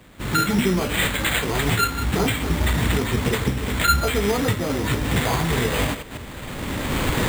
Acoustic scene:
bus